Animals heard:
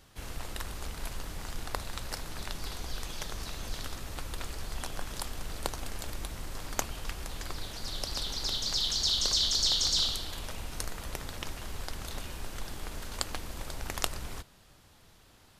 Ovenbird, Red-eyed Vireo